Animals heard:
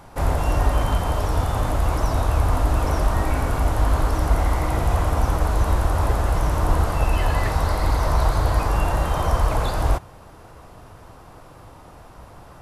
Gray Catbird, Wood Thrush